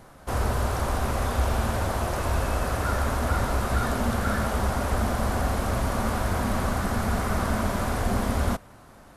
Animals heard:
American Crow